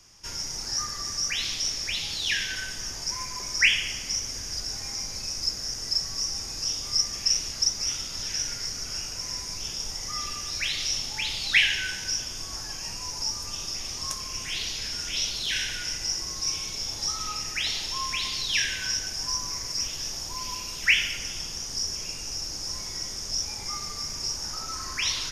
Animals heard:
Dusky-capped Greenlet, Gray Antbird, Hauxwell's Thrush, Screaming Piha, Thrush-like Wren